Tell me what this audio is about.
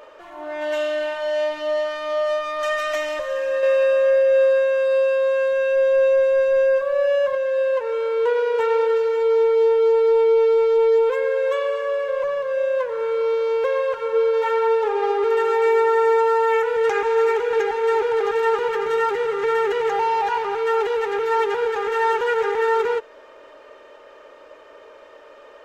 ebow-mando-alone
A mandolin in a custom tuning strummed a little and then bowed with a ebow. Root note D#
ebow, mandolin